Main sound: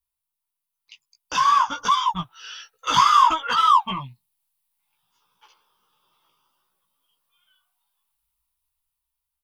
cough